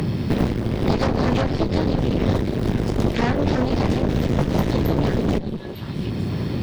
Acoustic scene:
bus